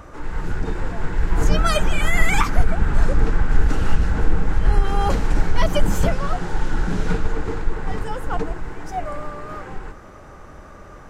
carousel, train, carriages, in line at an amusement park, holiday wine, walk, market, mall, Poland
amusement, carousel, carriages, holiday, line, mall, market, park, Poland, train, walk, wine